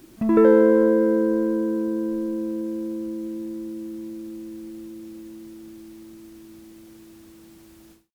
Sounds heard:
guitar, plucked string instrument, musical instrument, music